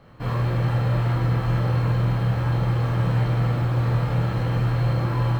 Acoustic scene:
elevator